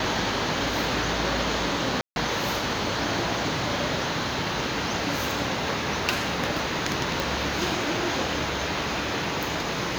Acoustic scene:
residential area